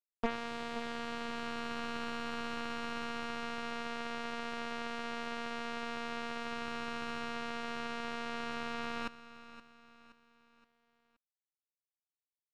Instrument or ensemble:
accordion